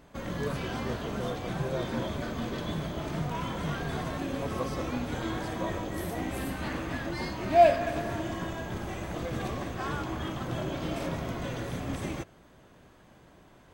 park square people some close voices spanish1 and cars with music Havana, Cuba 2008
park square people some close voices spanish and cars with music Havana, Cuba 2008